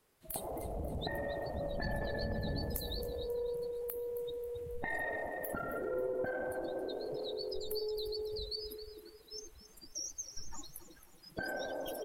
relaxation music #9
Relaxation Music for multiple purposes created by using a synthesizer and recorded with Magix studio.
I used sounds that aren't mine:
ambience, ambient, atmosphere, birds, field-recording, nature, rain, relax, relaxing, thunder, water